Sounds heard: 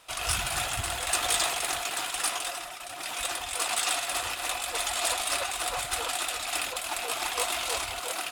engine